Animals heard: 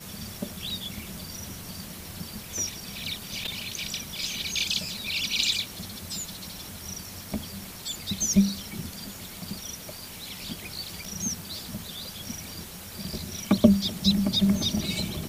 Superb Starling, White-browed Sparrow-Weaver